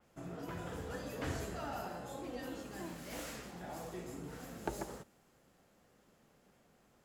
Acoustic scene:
cafe